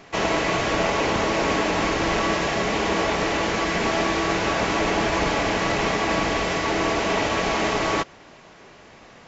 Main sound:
fan